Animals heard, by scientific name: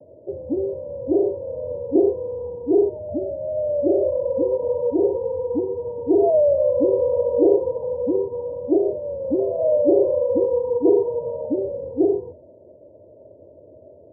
Leptodactylus labyrinthicus, Leptodactylus podicipinus, Physalaemus albonotatus